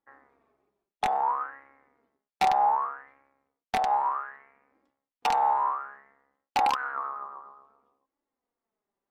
Bounce - Boing - Jump - Hit - Cartoon - Comedy - Jews - Jaw - Harp
5 normal bounces and 2 wobbly bounces in 1 sample!
I'd love to hear if you can use it!
Recorded with a Rode NTG3.
Jews, Bounce, Boing, Jaw, Variations, Hit, Comedy, Harp, Jump, Cartoon